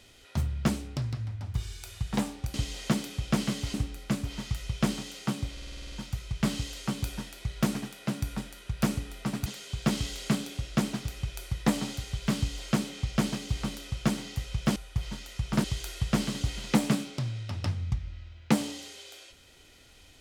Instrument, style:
drum kit, rock